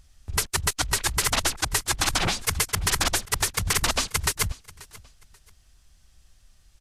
Juggling a snare with a vinyl record.